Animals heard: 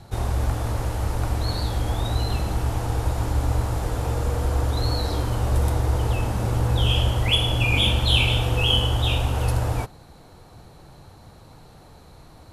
Eastern Wood-Pewee, Scarlet Tanager